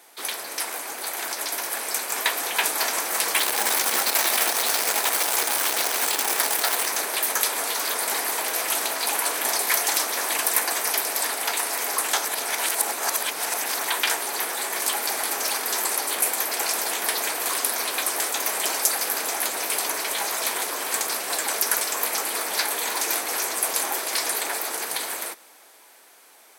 There was medium rain on Long Island, NY. I put my r-09hr on my porch with a windshield and pressed record. Edited to be a seamless loop